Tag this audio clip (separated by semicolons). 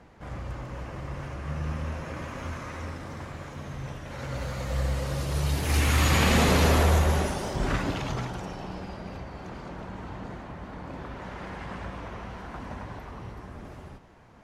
Street; City; Country; Traffic; Highway